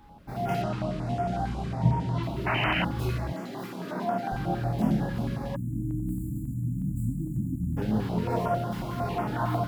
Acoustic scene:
crowded indoor